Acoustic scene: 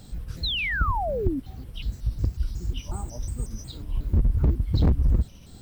park